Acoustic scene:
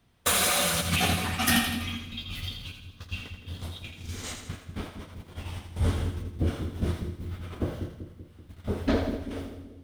restroom